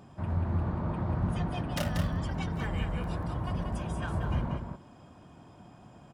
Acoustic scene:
car